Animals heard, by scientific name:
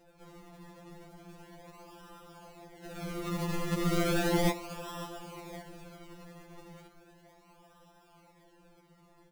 Okanagana rimosa